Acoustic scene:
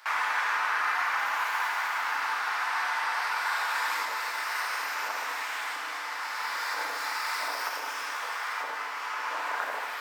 street